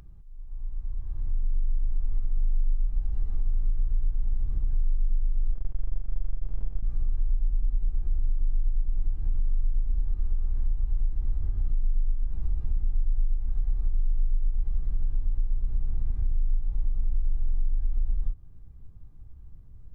This sample is part of the "Space Machine" sample pack. 2 minutes of pure ambient deep space atmosphere. Low frequency drone.